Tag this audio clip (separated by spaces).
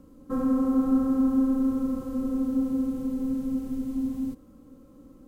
detuned horror old pedal piano string sustain